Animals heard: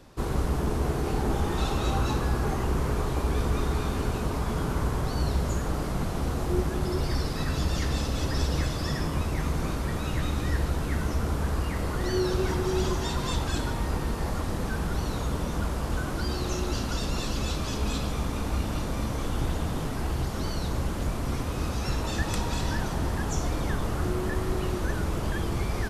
Crimson-fronted Parakeet, Rufous-naped Wren